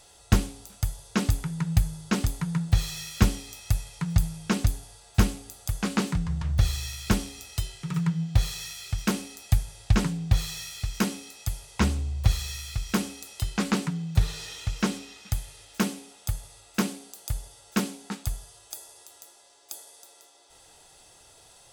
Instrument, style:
drum kit, jazz